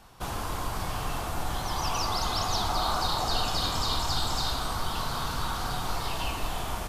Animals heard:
Blackburnian Warbler, Chestnut-sided Warbler, Ovenbird, Red-eyed Vireo